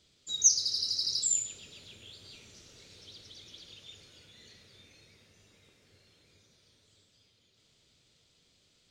Wren (Troglodytes troglodytes) singing in a forest of the northern Sauerland region in Germany at a rainy dawn (5:30 am) in May. Vivanco EM35 on parabolic dish with preamp into Marantz PMD 671.